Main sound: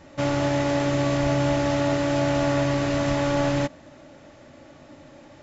fan